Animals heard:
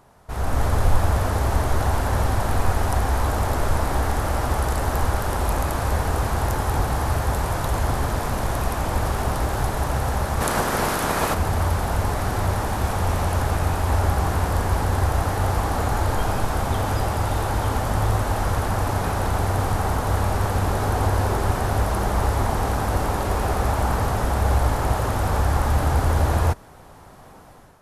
Song Sparrow